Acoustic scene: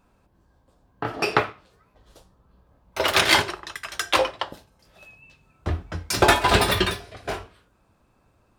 kitchen